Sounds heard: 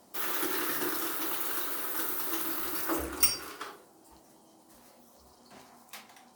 footsteps, running water